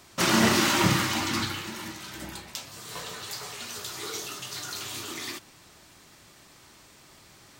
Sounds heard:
running water, toilet flushing